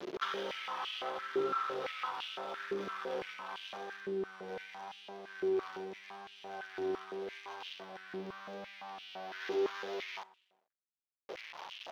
Broken Transmission Pads: C2 note, random gabbled modulated sounds using Absynth 5. Sampled into Ableton with a bit of effects, compression using PSP Compressor2 and PSP Warmer. Vocals sounds to try to make it sound like a garbled transmission or something alien. Crazy sounds is what I do.
pads, glitch, artificial, soundscape, atmosphere, industrial, synth, evolving, cinematic, drone, samples, granular, texture, horror, loop, electronic, vocal, experimental, space, ambient, pack, dark